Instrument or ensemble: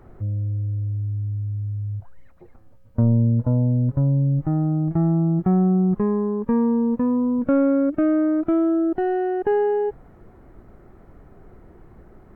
electric guitar